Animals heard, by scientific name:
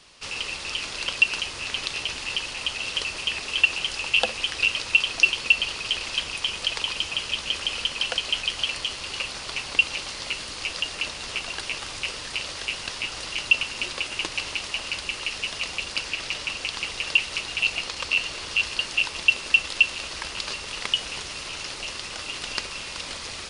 Sphaenorhynchus surdus